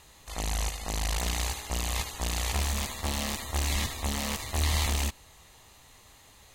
90 Nuclear Atomik Pad 02
standard lofi hiphop pad